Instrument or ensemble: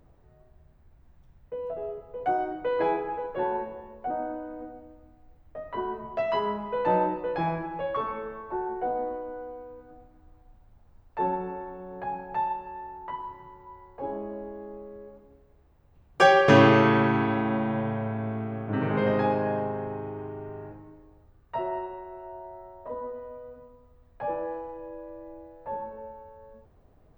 solo piano